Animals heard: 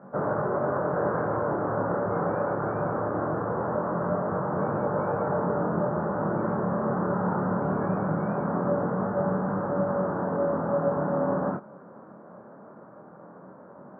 Black-capped Chickadee, Gray Catbird, Tufted Titmouse